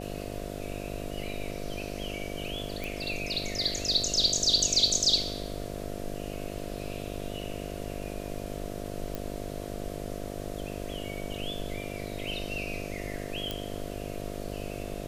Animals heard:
American Robin, Black-throated Blue Warbler, Ovenbird, Rose-breasted Grosbeak, Scarlet Tanager